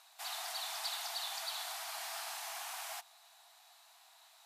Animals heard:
Ovenbird